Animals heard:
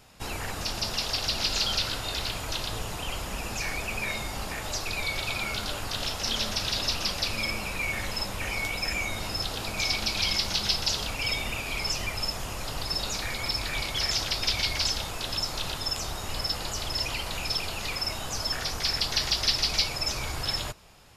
Gray-backed Camaroptera